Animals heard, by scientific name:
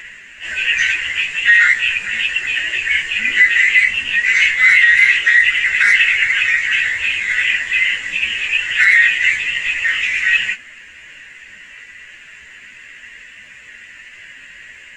Boana bischoffi, Leptodactylus latrans, Physalaemus cuvieri, Sphaenorhynchus surdus